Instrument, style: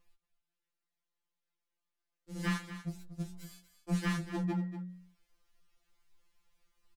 drum kit, funk